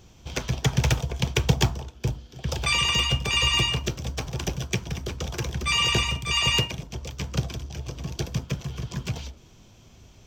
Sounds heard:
keyboard typing, phone ringing